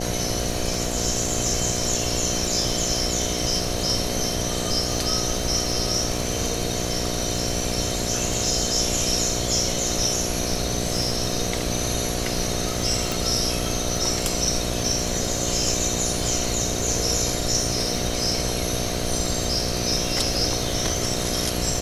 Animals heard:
Amazonian Motmot, Undulated Tinamou, White-winged Becard